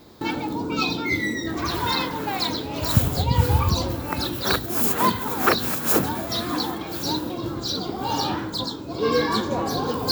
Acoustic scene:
residential area